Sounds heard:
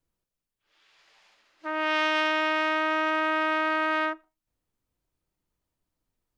trumpet, brass instrument, musical instrument, music